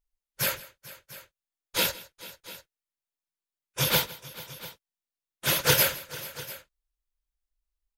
Multiple gasping breath sounds in a rhythmic pattern